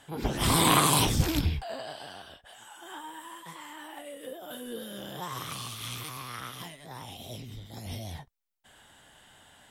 Solo Zombie 2
Single groaning zombie. Syncs at 08.24.14.
solo, undead, zombie, monster, voice, horror, groan, dead-season